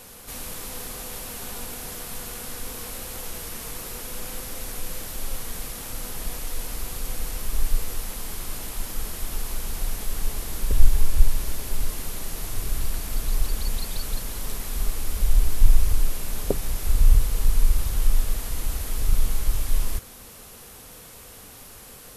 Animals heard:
Hawaii Amakihi